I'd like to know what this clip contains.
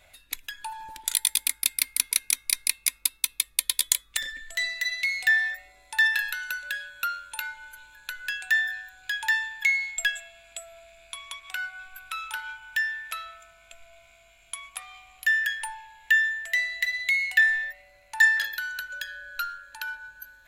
small MusicBox
Recorded Zoom H4n
antique, musicbox, tune, toy, mechanism